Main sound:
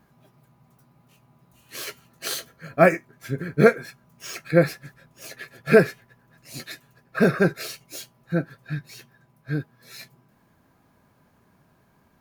sniff